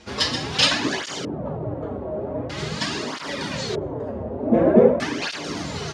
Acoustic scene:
restaurant